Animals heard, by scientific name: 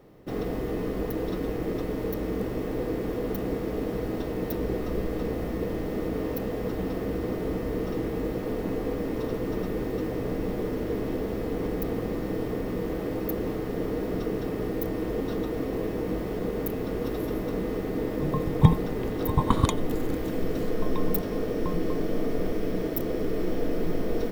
Leptophyes punctatissima